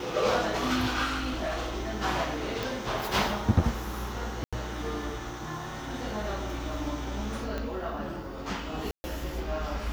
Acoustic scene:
crowded indoor